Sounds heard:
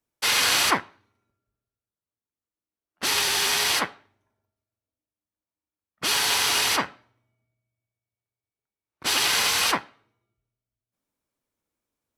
drill, power tool, tools